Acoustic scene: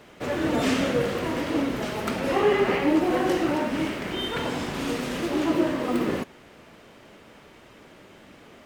subway station